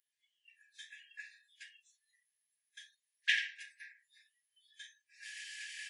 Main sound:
power drill